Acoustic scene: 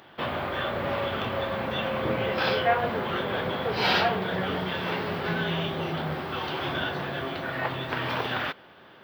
bus